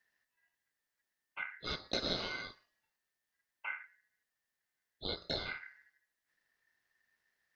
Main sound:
throat clearing